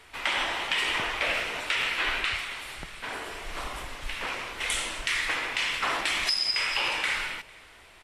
going out220810
22.08.2010: about 21.30. me and my friend are going out for a soundwalk.